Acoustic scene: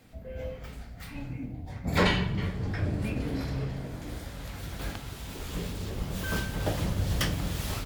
elevator